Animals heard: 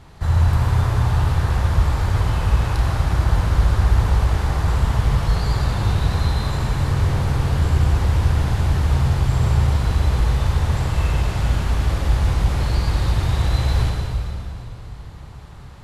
Black-capped Chickadee, Eastern Wood-Pewee